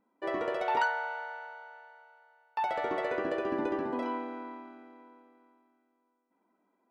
Dreamy harp transitions.